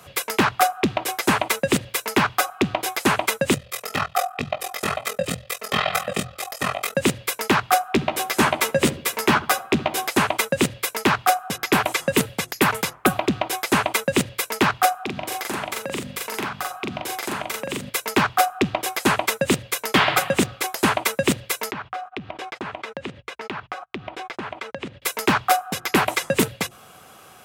Pcyc bottlecap pop drums
A bouncy drum groove with melodic elements and quirky off-beat transition that reminds me of pop-bottle caps.
blip, bottlecap, bounce, conga, drums, glitch, off-beat, pop, techno, tone